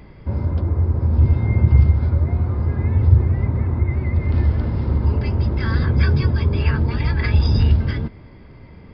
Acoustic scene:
car